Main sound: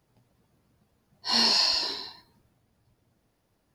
sigh